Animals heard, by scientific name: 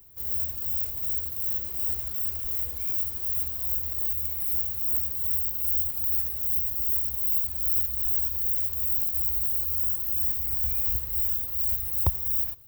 Tettigettula pygmea